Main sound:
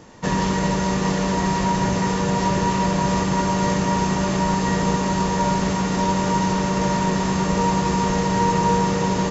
pump